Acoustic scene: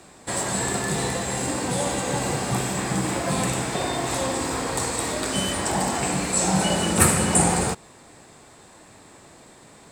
subway station